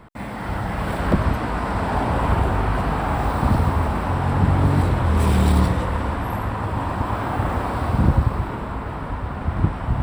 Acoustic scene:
street